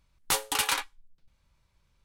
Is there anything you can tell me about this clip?
A metal can dropped on a cement floor